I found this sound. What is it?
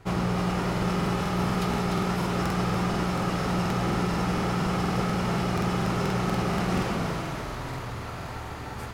Garbage truck compacting garbage
Stop garbage truck and engine being used to compact the trash from the hopper. Recorded with Zoom H1.
Caminhão de lixo parado e motor sendo usado para compactar o lixo da caçamba. Gravado com Zoom H1.
container, engine, garbage, rubbish, trash, truck